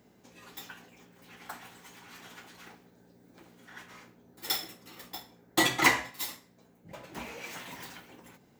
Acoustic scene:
kitchen